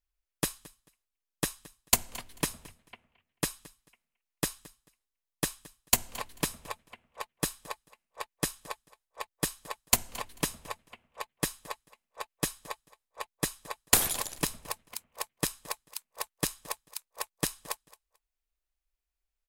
The 60-second ticking countdown effect.
60, tick, free, seconds, time, countdown, effect